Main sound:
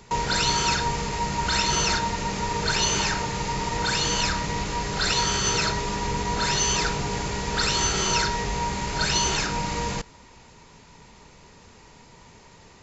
slide rail